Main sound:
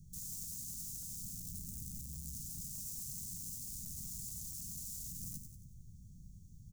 mosquito